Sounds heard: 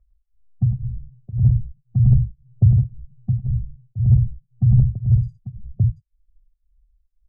drum, percussion, musical instrument, music